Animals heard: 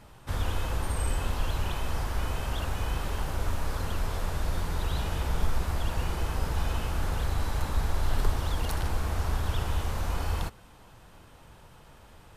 Cedar Waxwing, Red-breasted Nuthatch, Red-eyed Vireo